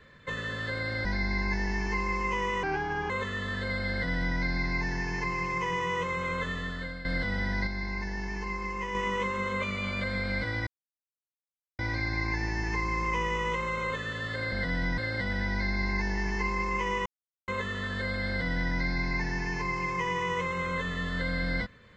Hypo-Lead-150bpm
Lovely, fluent organ-like synth loop.
Useful as main or background synth-loop.
150bpm, beat, break, breakbeat, dnb, dub, dubstep, floating, high, liquid, long, loop, low, organ, step, synth